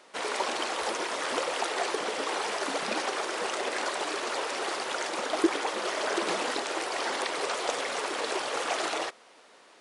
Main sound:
stream or river